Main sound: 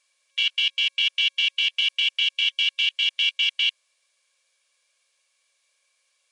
alarm